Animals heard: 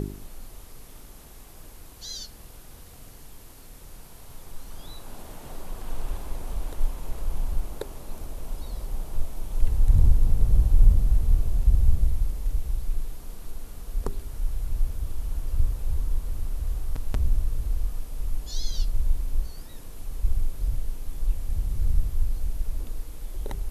Hawaii Amakihi